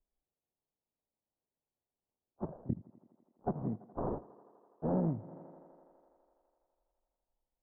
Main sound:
cough